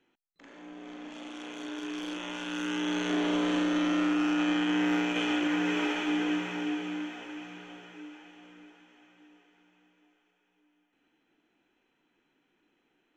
Cafetera digital accionada y capturada mediante un micrófono de contacto, la grabación fue procesada por medio de un DAW, añadiendo procesos de tiempo y frecuencia. Para realizar la edición de este sonido, se parte de que como fue captado, con un micrófono de contacto se necesitó reducir la amplitud del sonido por medio del plugin gain nativo de protools, posteriormente se le añadió mucha reverberación, por medio del plugin Valhalla y por medio de un EQ nativo se ecualizó para evitar posibles ruidos en frecuencias puntuales del sonido.